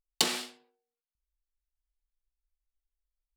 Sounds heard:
snare drum, drum, percussion, musical instrument, music